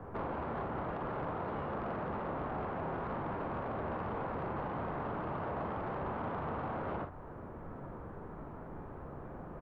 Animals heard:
Golden-crowned Kinglet, Red-breasted Nuthatch